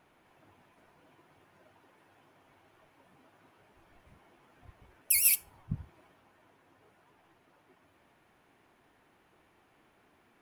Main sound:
laughter